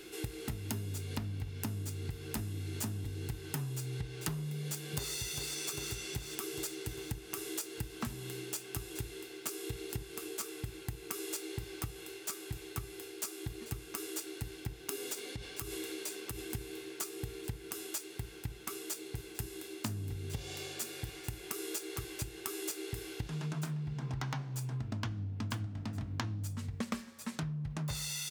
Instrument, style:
drum kit, latin